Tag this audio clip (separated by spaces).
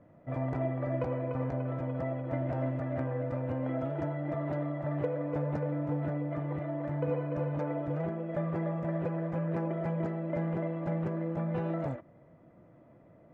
background-sound guitar-effects thematic